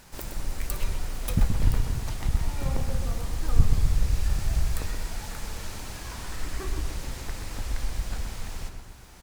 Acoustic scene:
park